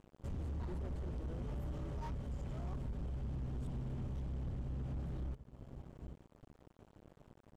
Recorded in Bangkok, Chiang Mai, KaPhangan, Thathon, Mae Salong ... with a microphone on minidisc
thailand, street, machines, temples